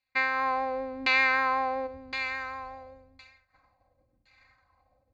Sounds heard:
keyboard (musical), musical instrument, music